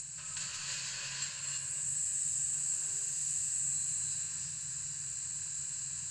Make these metal pieces move
field-recording, machinery, metal-movements, factory, industry